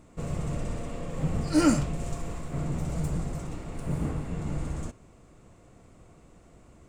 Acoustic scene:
subway